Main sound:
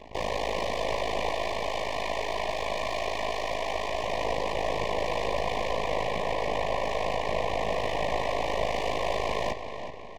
fan